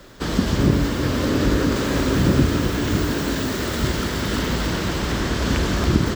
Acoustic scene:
street